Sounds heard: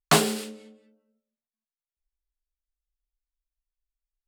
snare drum, drum, percussion, musical instrument, music